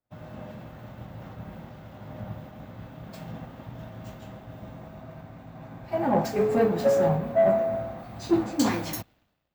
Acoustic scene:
elevator